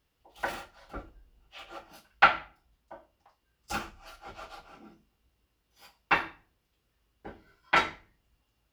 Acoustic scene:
kitchen